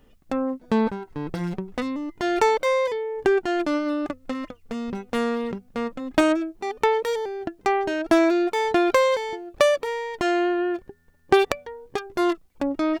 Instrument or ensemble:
acoustic guitar